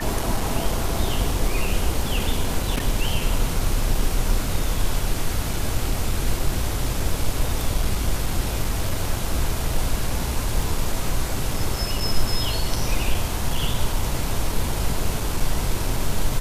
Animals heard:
Black-throated Green Warbler, Scarlet Tanager